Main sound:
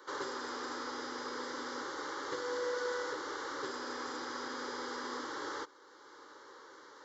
slide rail